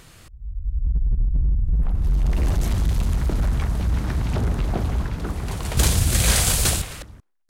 quake and break
an earthquake that ripples through from far away and then makes the roof of a house crack and cave in
Used Audacity to manipulate a couple different sounds to create the rumble of the earthquake. Then I added the cracking noise in the same program from a different effect (wood breaking).
debris, earthquake, roof-cave-in